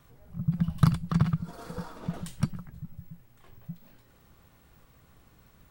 Snippet 1 of the USB mic stand banging around during setup on stealth recording recorded straight to laptop.